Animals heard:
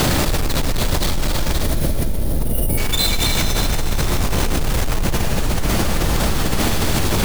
Hermit Thrush, Ovenbird